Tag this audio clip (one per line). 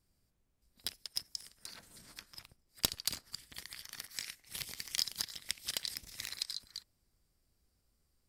grinding
texture
synthetic
material
plastic
shaking